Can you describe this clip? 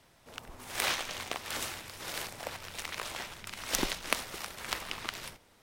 08 Footsteps on leaves; close; open space
Footsteps on leaves; Close; open space; footsteps; leaves; bass walking step walk